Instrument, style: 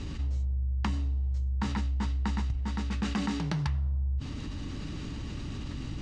drum kit, jazz